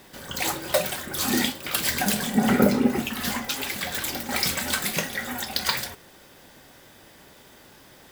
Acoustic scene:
restroom